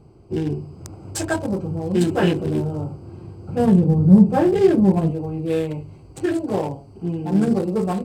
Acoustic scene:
elevator